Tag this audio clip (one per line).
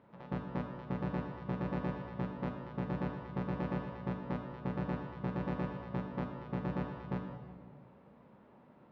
acid
bass
dance
electronica
trance